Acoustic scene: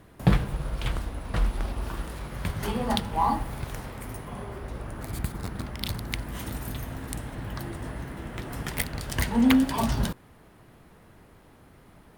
elevator